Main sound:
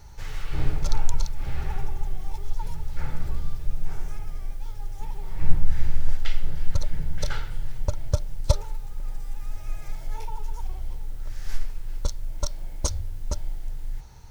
mosquito